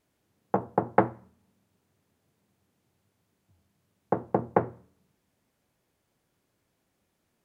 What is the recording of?
Knock on Door 2
Knock on door
door, knocks